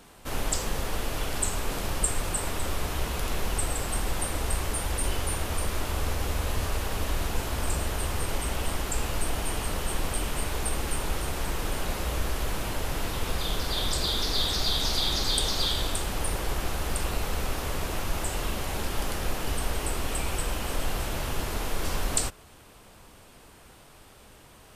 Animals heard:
Eastern Chipmunk, Ovenbird